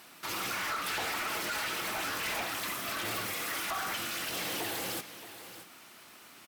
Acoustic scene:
kitchen